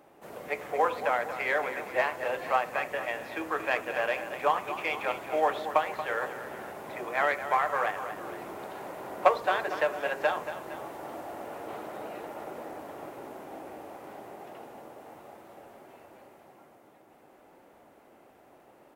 Call to Post
Recorded prior to the 7th race at Suffolk Downs, East Boston, MA on 9.22.12
Yamaha P51 on to Sony TCM-200DV Cassette Tape
Race, Field-Recording, Trumpet, Call-to-post, Horse